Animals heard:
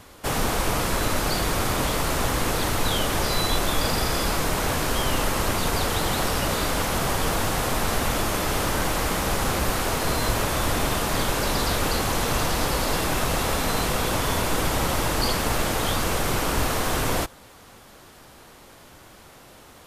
Dusky Flycatcher, Fox Sparrow, Mountain Chickadee, Red-breasted Nuthatch